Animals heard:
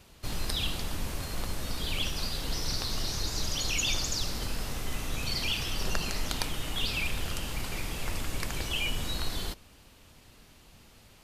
Black-capped Chickadee, Chestnut-sided Warbler, Common Yellowthroat, Hermit Thrush, Red-eyed Vireo, Rose-breasted Grosbeak